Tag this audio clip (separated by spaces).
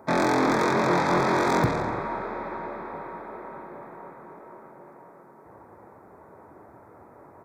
Creepy Suspense Horns Cinematic Bass Trombone Horror FX